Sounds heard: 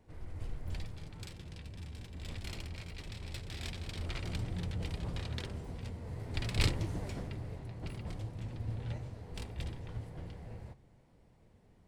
vehicle